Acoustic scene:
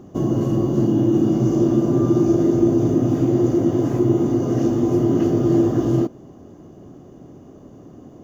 bus